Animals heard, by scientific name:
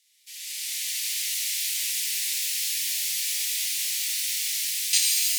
Odontura aspericauda